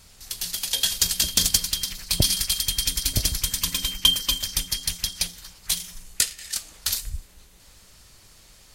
Brush on metal ringing object
brush, taps, random, thumps, objects, hits, variable, scrapes